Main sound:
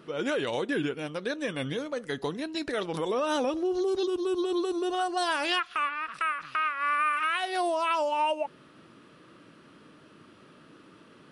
laughter